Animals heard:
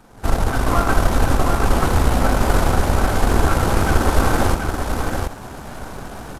Canada Goose